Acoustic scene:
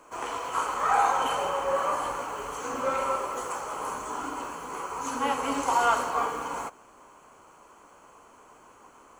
subway station